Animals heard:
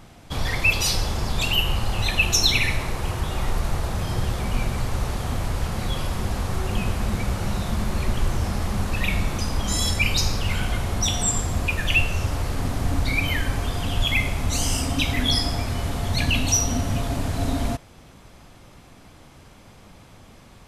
Gray Catbird, Ovenbird, Yellow Warbler